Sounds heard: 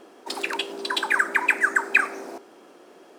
bird, wild animals, animal